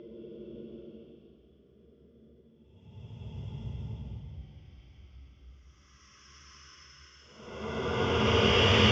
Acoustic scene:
kitchen